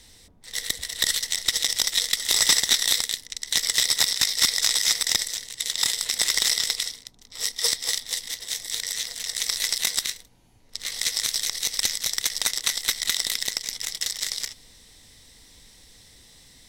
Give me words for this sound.
Coins jar; glass jar with coins; near